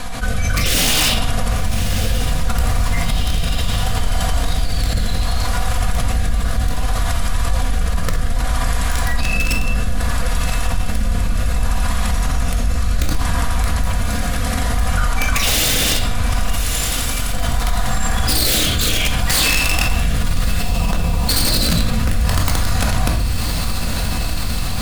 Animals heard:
Red-winged Blackbird